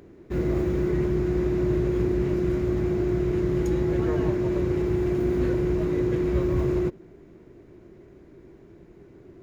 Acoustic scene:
subway